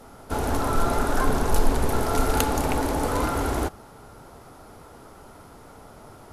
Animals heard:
Canada Goose